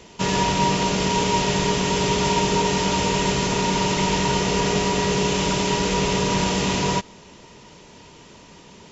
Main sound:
pump